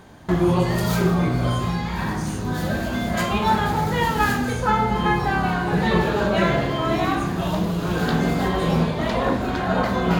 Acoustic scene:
restaurant